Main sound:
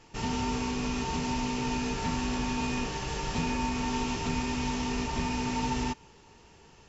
slide rail